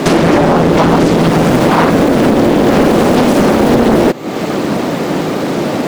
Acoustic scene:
subway